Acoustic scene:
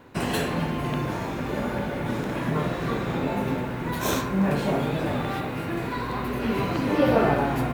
cafe